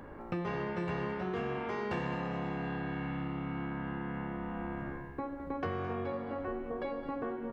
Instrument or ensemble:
solo piano